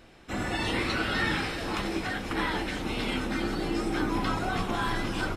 03.07.2010: about 13.20 in the PKS (Polish Bus Transport)bus that stopped in the traffic jam because of some car accident. It was between Leszno and Poznan (Lipno village).